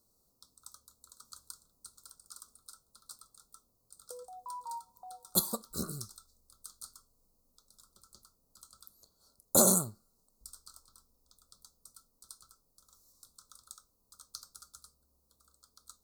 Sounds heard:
keyboard typing, phone ringing